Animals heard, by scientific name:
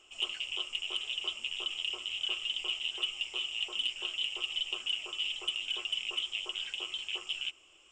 Boana faber, Leptodactylus latrans, Physalaemus cuvieri, Sphaenorhynchus surdus